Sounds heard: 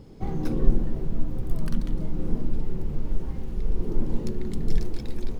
wind